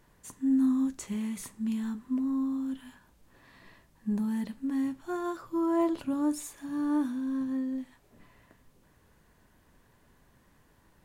Soft lullaby in Spanish. Could suit horror story.